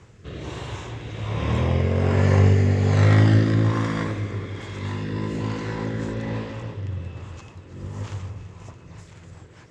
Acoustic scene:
residential area